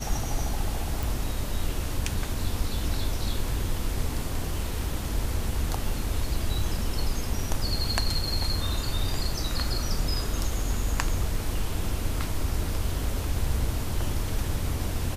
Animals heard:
Ovenbird, Pileated Woodpecker, Winter Wren